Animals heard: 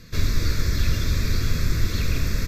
Ovenbird, Red-eyed Vireo